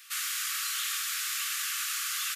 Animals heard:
Red-eyed Vireo